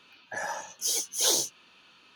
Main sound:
sniff